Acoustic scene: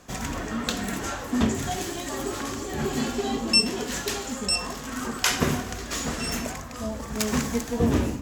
crowded indoor